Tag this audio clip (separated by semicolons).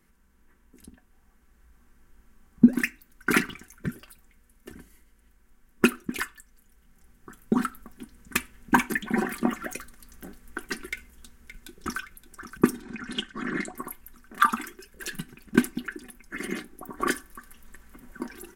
water; toilet; dripping; bubbling; slurping